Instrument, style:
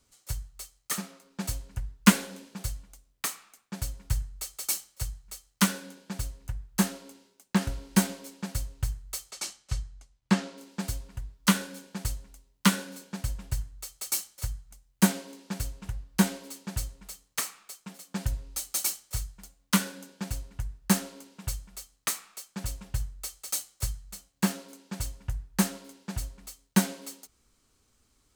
drum kit, neworleans